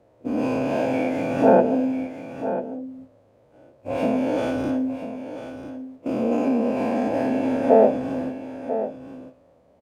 full soda can slid across table. Four instances. Recorded with a Sony ECM-99 stereo microphone to SonyMD.